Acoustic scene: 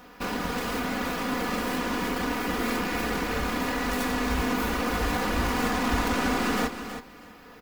subway station